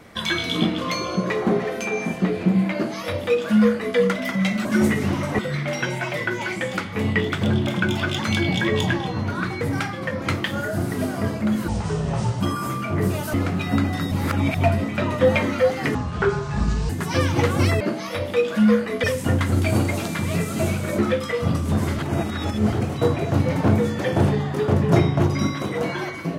Chaos Music at MiM
This is a field recording from inside the "Experience Gallery" of the Musical Instrument Museum (Phoenix, Arizona). The Experience Gallery is full of gongs, bells, drums, gamelan instruments, stringed instruments, marimbas, xylophones, and even a theremin. A schoolgroup of children were let loose at the time of this recording.
Recorded in stereo with a Sony PCM-D50 (onboard mics, wide pattern) while in motion.
marimbas, gamelan, chaos, bells, musical-instruments, gongs, children, bedlam, noise, guitars, random, kids, strings, museum